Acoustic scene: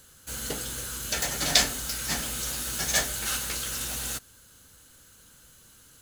kitchen